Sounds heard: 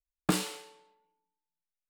snare drum, drum, percussion, musical instrument, music